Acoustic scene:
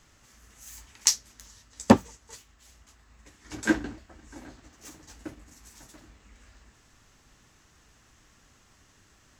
kitchen